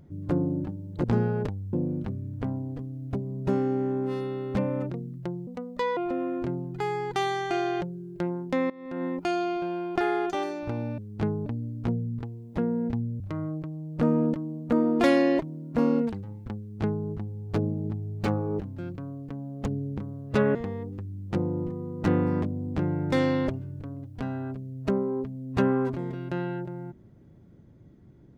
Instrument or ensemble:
acoustic guitar